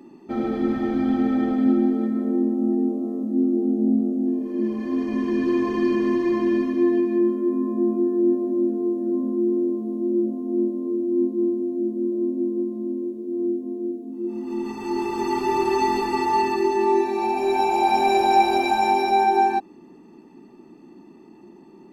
Pablo Escobar's Reflections / WW2
Pablo Escobar's Reflections
Insights into Escobar's thoughts, emotions, his inner world. Ride the highs of freedom, sink into sadness, relive untold memories, and get lost in a haunting beauty that defies description. This is the epic echo of a life lived on the edge — Larger Than Life.
WW2
This soundscape works also as a WW2 theme, when someone says farewell and is supposed to never come back : Farewell, Arrivederci, Au Revoir, Tschüss, Adios
adios, arrivederci, au, escobar, farewell, goodbye, love, movie, pablo, revoir, tschuss, war, world, world-war, ww2